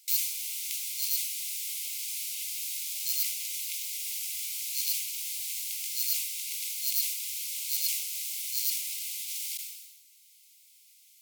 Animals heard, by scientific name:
Incertana incerta